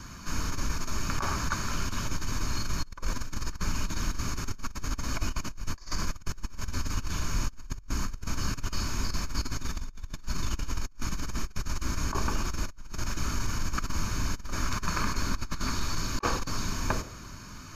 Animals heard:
Ovenbird, Red-eyed Vireo, Song Sparrow